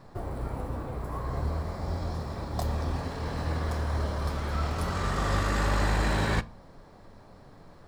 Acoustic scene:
residential area